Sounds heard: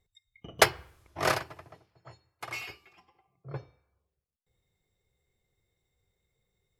chink and clink, glass